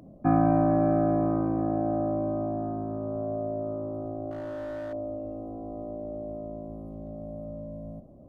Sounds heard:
piano, keyboard (musical), musical instrument, music